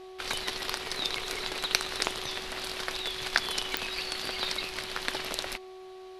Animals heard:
Apapane